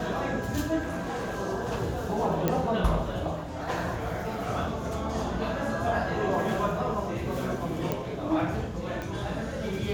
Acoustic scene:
restaurant